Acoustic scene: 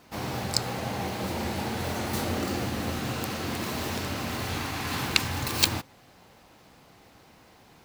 restaurant